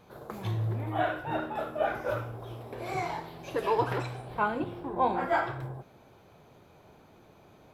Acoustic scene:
crowded indoor